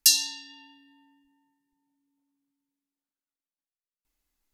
Wine Glass Hit C#4
Wine glass, tuned with water, being hit with an improvised percussion stick made from chopstick and a piece of plastic. Recorded with Olympus LS-10 (no zoom) in a small reverberating bathroom, edited in Audacity. The whole pack intended to be used as a virtual instrument.
Note C#4 (Root note C5, 440Hz).
clean, glass, hit, instrument, melodic, note, one-shot, percs, percussion, percussive, tuned, water, wine-glass